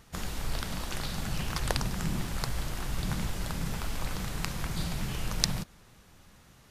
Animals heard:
Scarlet Tanager, Winter Wren